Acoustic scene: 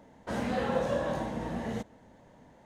crowded indoor